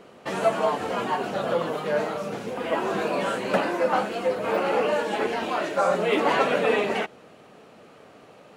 Ambiente - churrasqueria
Environment of a tipical "churrasco" restaurant
MONO reccorded with Sennheiser 416
bar, people, restaurant